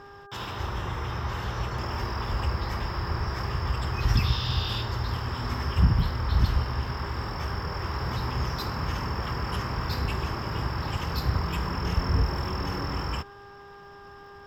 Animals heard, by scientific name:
Anaxipha vernalis